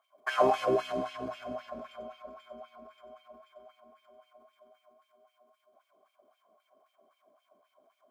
A loud, sudden haunting chord with a metal hit
creepy, digital, haunted, horror, metal, scary, spooky, sting, surprise, suspense, synth, thrill